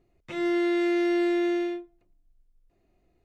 Part of the Good-sounds dataset of monophonic instrumental sounds.
instrument::cello
note::F
octave::4
midi note::53
good-sounds-id::4327
F4, cello, good-sounds, multisample, neumann-U87, single-note